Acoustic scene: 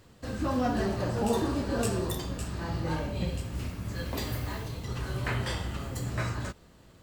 restaurant